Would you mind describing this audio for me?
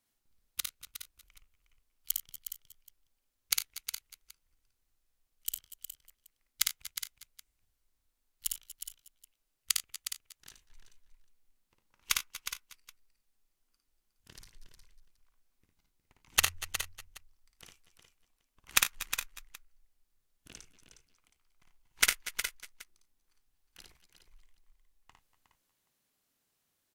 Pistols/Handguns manipulated and toyed with
Sound of various airsoft handguns, both metallic and ABS (Plastic), being cocked, decocked, magazine pulled in and out, trigger pressed when empty, and at the end, a plastic shotgun being cocked and fired.
The weapons being recorded (in order of appearance) are a metallic KJW KP-05 (Hi-Capa, 1911-esque); metallic WE Colt 1911; a ABS Tokyo Marui Beretta M92F, and a chinese plastic short-barreled shotgun.
Recorded with a Studio Projects B1 + M-Audio Fast Track Pro, in a recording studio.
1911, weapon